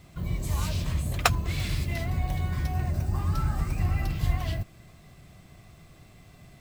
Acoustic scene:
car